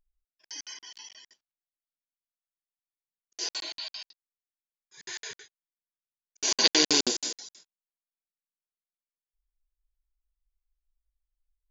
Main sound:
sniff